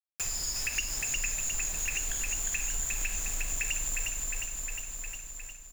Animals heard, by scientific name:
Leptodactylus podicipinus